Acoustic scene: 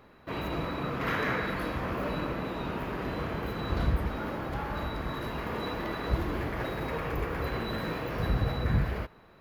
subway station